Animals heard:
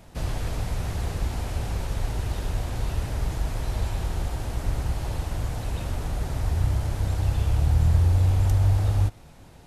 Red-eyed Vireo